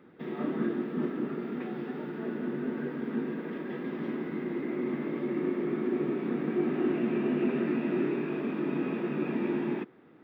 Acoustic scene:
subway